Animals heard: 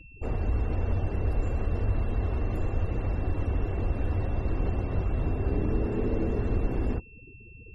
Eastern Wood-Pewee